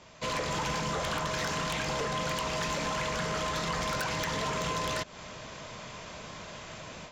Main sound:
pump